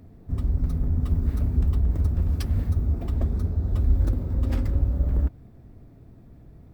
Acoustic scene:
car